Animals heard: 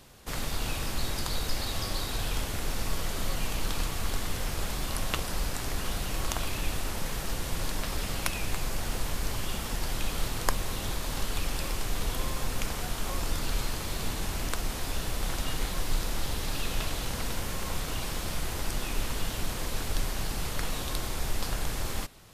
Ovenbird, Red-eyed Vireo